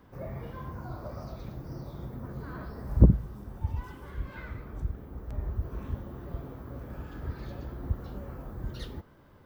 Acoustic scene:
residential area